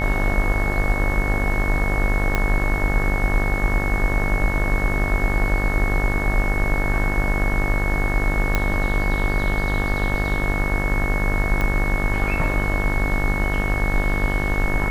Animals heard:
Ovenbird, Red-winged Blackbird